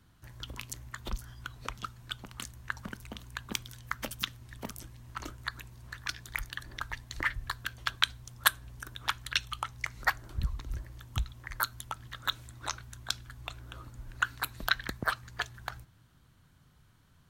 licking a lollipop